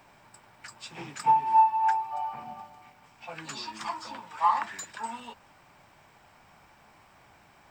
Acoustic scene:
elevator